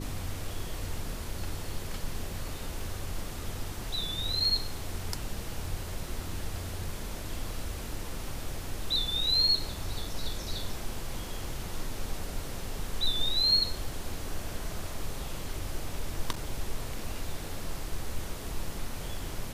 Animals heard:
Blue-headed Vireo, Eastern Wood pewee, Ovenbird